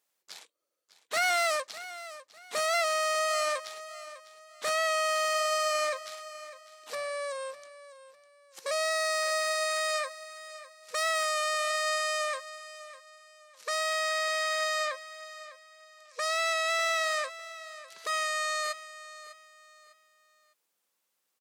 party horn 1/3 clean
horn, party, clean, festival